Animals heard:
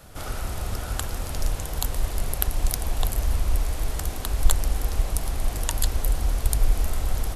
American Crow